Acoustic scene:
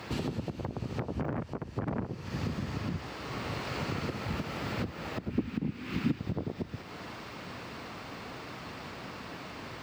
street